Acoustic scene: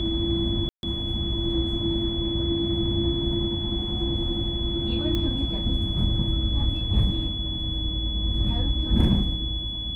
bus